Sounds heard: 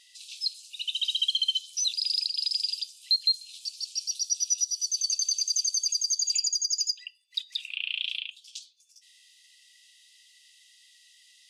chirp and tweet, bird vocalization and bird call and bird song, bird, wild animals, animal